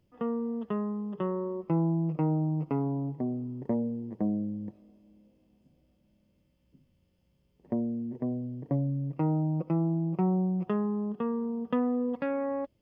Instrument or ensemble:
electric guitar